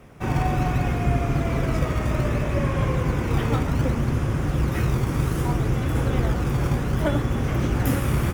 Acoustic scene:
subway